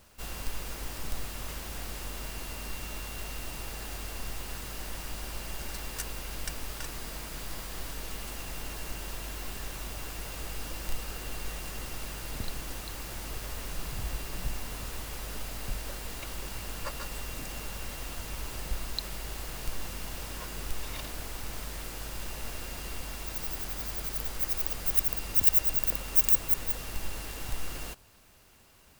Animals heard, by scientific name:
Odontura stenoxypha